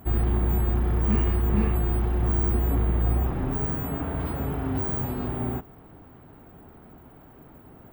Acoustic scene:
bus